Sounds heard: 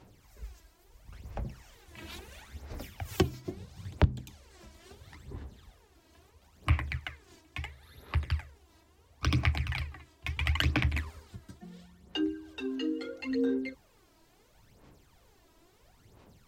footsteps, keyboard typing, phone ringing